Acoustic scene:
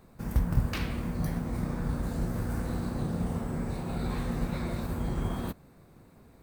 elevator